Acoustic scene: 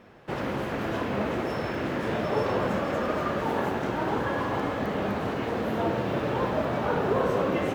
crowded indoor